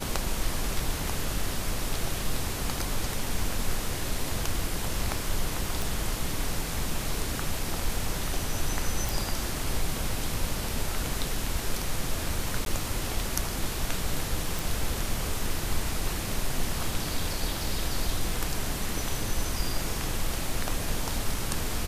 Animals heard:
Black-throated Green Warbler, Ovenbird